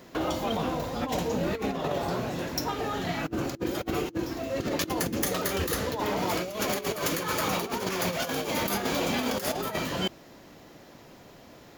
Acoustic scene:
cafe